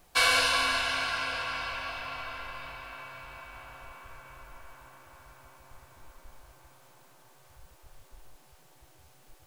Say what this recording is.
16" stagg sh crash recorded with h4n as overhead and a homemade kick mic.